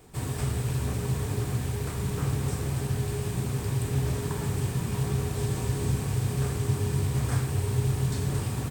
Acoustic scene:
elevator